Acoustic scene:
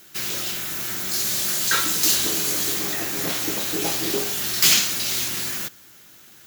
restroom